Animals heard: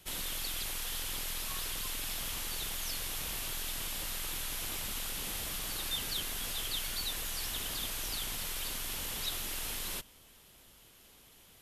Yellow-fronted Canary